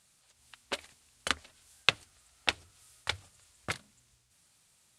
footsteps - wood stairs 02
Walking up wooden stairs with the microphone held to my feet.